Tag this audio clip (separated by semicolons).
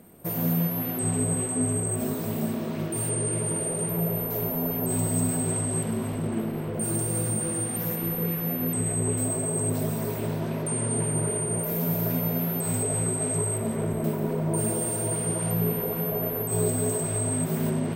electricity; ambient; synth; analog; dreaming; doepfer; background; eurorackmodular; noise; drone; dream; synthesizer; electro; atmosphere; sound-design; minimal; synthesis; ambiance; self-modulation; com; electronic; buchla; glitch; dreadbox; experimental; dronemusic